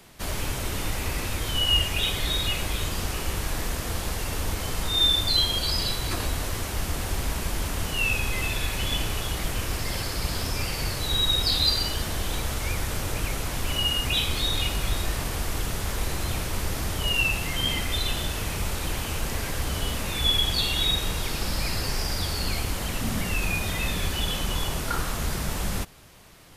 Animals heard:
Common Raven, Hermit Thrush, Orange-crowned Warbler